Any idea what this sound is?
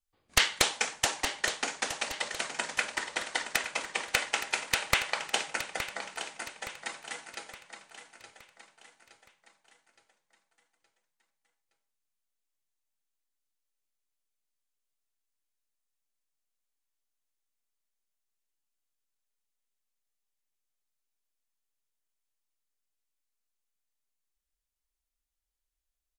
I needed a the sound of a flapping piano roll for our production of Music Man. Not having a piano I recorded the sound of two pieces of cardboard slapping togather. Recorded with a Zoom H2n. Modified with Audacity. 110 seconds of silence at end.